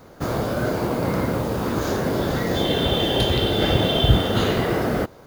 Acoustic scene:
residential area